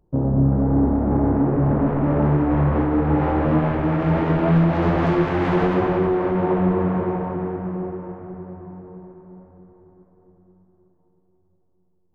Entirely made with a synth and post-processing fx.
dramatic, film, increasing, sfx, suspense, cinematic